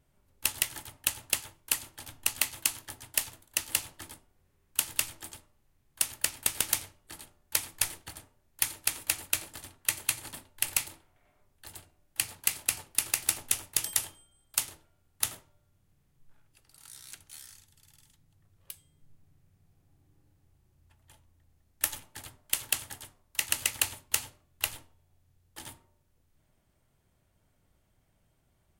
Typewriter Typing
Typing on a Smith Corona Typewriter.
Typewriter, Typing, Typewriter-typing